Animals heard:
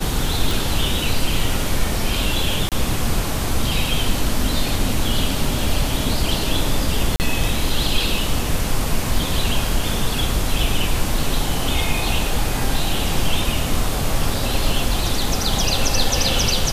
Eastern Wood pewee, Ovenbird, Red-eyed Vireo, Wood Thrush